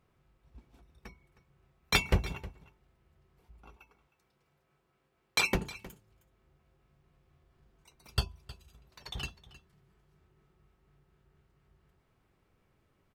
dropping a glass wine bottle in a bottle bin
crack, glass, shatter, smash